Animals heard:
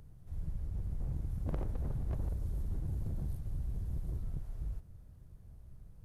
Canada Goose